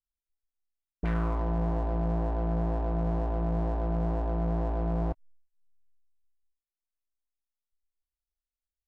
SW-PB-bass1-A1
This is the first of five multi-sampled Little Phatty's bass sounds.